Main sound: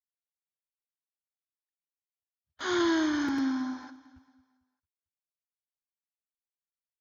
sigh